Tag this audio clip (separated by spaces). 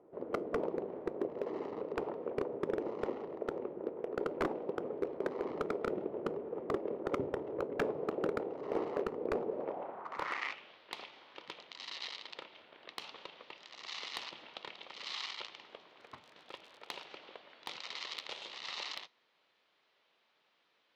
gun sfx bombardment fireworks New-Year loud saluting